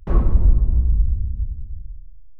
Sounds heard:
boom, explosion